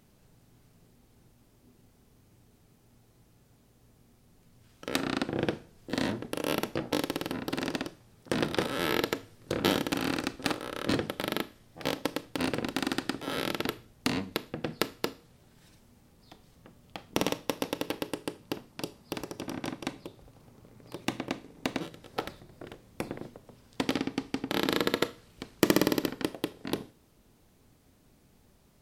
Foley, cracking floors, take-2
Foley of creaking floor boards, take 1.
I'd also love to hear/see what you make with it. Thank you for listening!
foley, creaking, boards, floor